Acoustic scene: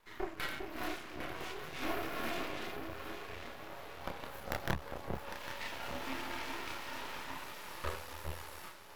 restroom